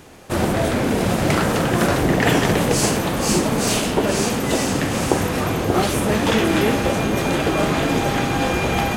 Train station - ambiance - quiet french walla - line for tickets
Early morning in a train station.
Waiting in a line for sanning tickets and access the train platform.
French walla.
people, scan, ambiance, walla, crowd, train, city, atmosphere, field-recording, departure, station, platform, ambient, rail, french, ambience